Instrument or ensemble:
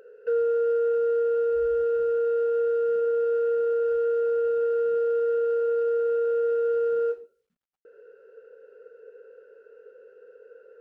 renaissance organ